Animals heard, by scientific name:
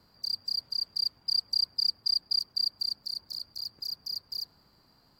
Gryllus bimaculatus